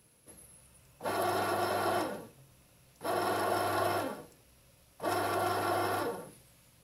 Servo 3 Panera
Sonido de movimiento robotico, sacado de una maquina de hacer pan.
Grabado con Roland R-05. (24-48)
motion, mechanic, Servo, Robot, robot-movement, movement